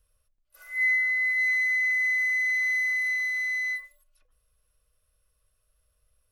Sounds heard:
wind instrument and woodwind instrument, musical instrument, music